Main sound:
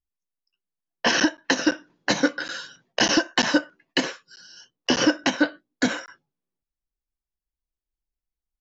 cough